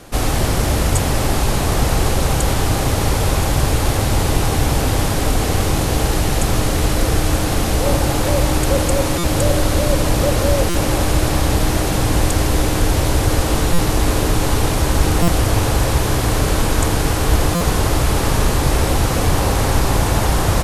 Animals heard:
Barred Owl